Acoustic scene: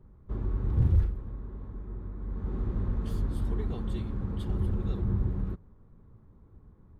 car